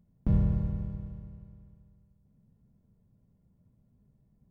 Generated KLSTRBAS 5
Generated with KLSTRBAS in Audacity.
hit, generated